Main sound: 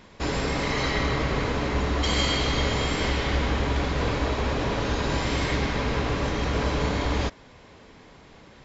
fan